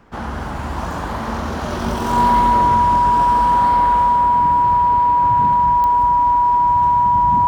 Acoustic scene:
street